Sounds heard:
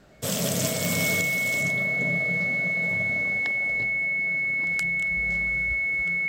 running water, toilet flushing